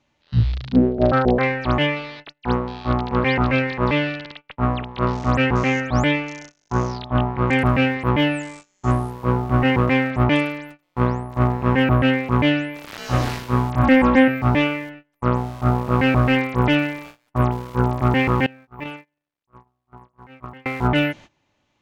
Freehand Or tracked by a 505 one or the other
2, lead